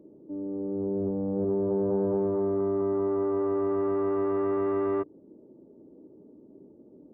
Super FM Pad G2
An evolving pad type sound created on a Nord Modular synth using FM synthesis and strange envelope shapes. Each file ends in the note name so that it is easy to load into your favorite sampler.
digital, drone, evolving, fm, multi-sample, multisample, nord, note, pad, sound-design